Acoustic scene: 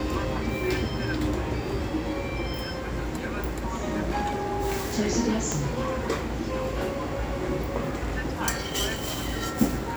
restaurant